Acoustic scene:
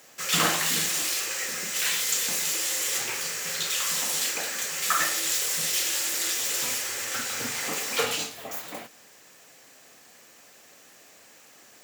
restroom